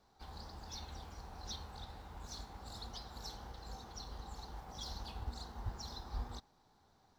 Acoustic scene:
park